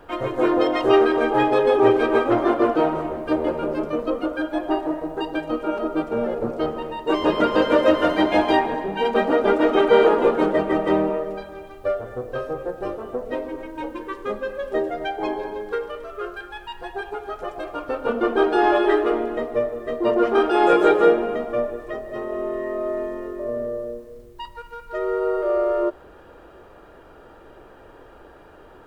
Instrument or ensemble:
wind octet